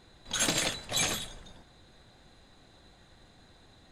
mono field recording made using a homemade mic
in a machine shop, sounds like filename--wrenches as claves